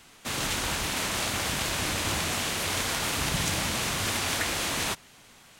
rain porch light medium heavy
heavy, light, medium, porch, rain